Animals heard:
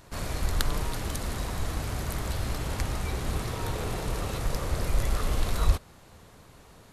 Canada Goose